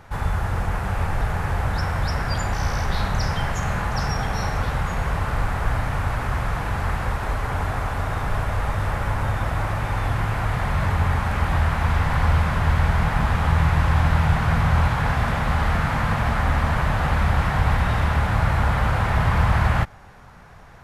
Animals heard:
Song Sparrow